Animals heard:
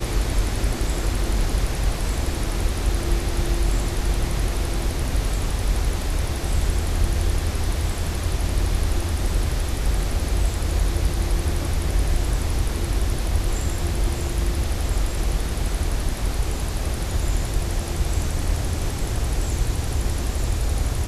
unidentified bird